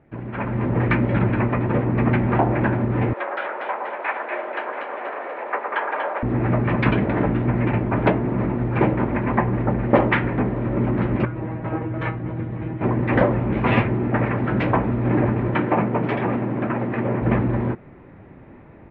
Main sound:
washing machine